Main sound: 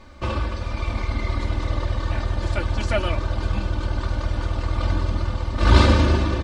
truck